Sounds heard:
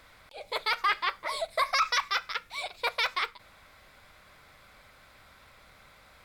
laughter, human voice